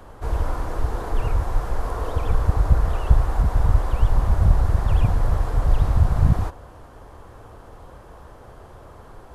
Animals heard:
Red-eyed Vireo